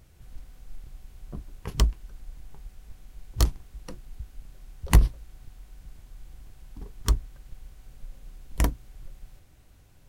Ceiling Light Switch on 1990 Volvo 240 Sedan
The ceiling light switch being flicked on a 1990 Volvo 240 DL sedan.
1990s, vintage, vehicle, volvo, 1990, volvo-240, car, cars, old-car, light, old-cars, 90s, switches, 1990s-car, light-switch, automotive, 240, antique-car, switch, nineties, vintage-car